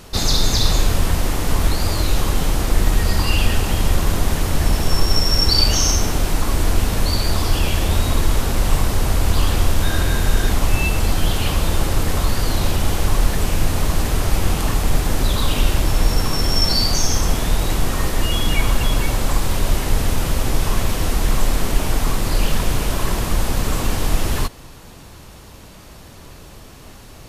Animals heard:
Black-throated Green Warbler, Eastern Wood pewee, Hermit Thrush, Ovenbird, Red-eyed Vireo